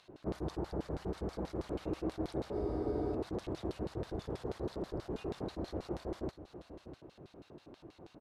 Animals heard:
Common Grackle, Killdeer, White-breasted Nuthatch